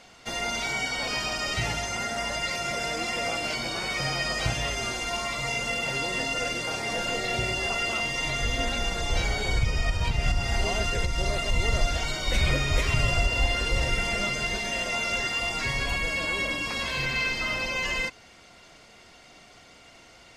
A band of bagpipes on parade in northern Spain.
bagpipes, parade, spain, drum, play, playing, drumming